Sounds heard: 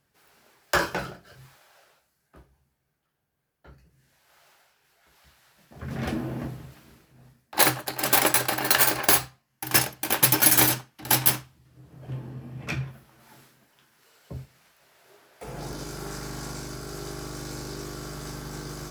coffee machine, cutlery dishes, wardrobe drawer open close